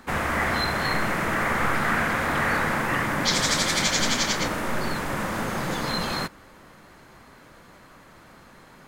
garden02 6 channel
Recorded with Zoom H2 at 7:30 am. Near street-noice with several birds
graz, 6channel, birds, garden, morning